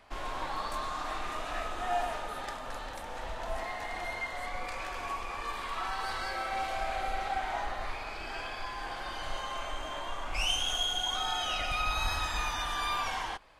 RDJ-tunel-new year
Walking through tunnel between Botafogo and Copacabana, Rio de Janeiro, Brazilia in the evening of 2014/12/31. Recorded with DIY binaural sunglasses and Nagra Ares-P.
ambience, new-years-eve